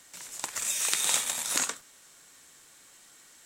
Ideal for those humanoid transforming into something else moments, stretching skin/bone/muscle etc!
I recorded this with a HTC Desire mobile phone (video)
monster, horror, muscle, creepy, transform, skin, creature, change, bone, scary, stretch